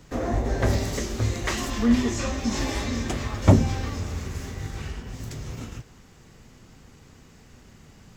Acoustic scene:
elevator